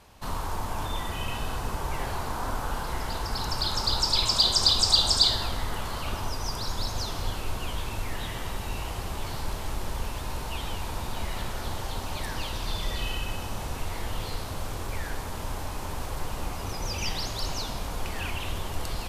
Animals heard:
American Robin, Chestnut-sided Warbler, Ovenbird, Red-eyed Vireo, Wood Thrush